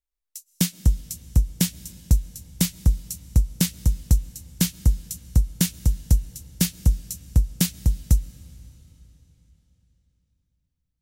Rock 808 beat
808, beat, drum, drums, percussion, rhythm, rock